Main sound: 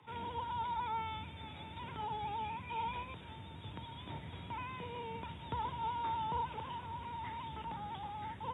mosquito